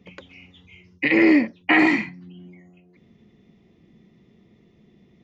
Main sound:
throat clearing